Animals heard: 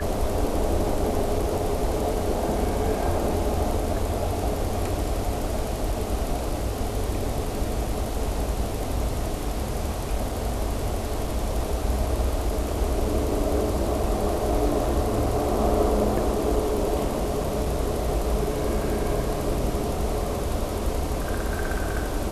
Downy Woodpecker